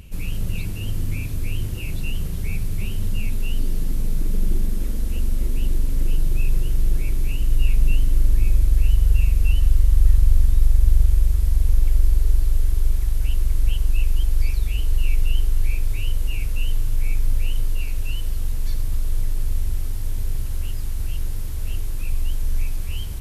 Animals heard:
Hawaii Amakihi, Red-billed Leiothrix